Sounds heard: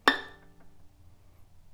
bowed string instrument, musical instrument, music